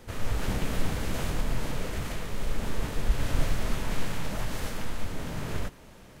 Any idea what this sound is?
Marseille - NagraVI + QTC50
Field-recording, Sea